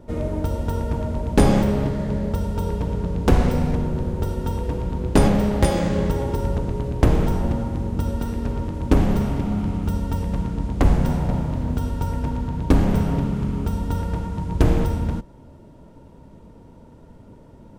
Electronic Cinematic Music
Action, Beat, Cinematic, Dark, Delay, Drone, Electric, Keys, Music, Sci-Fi, Techno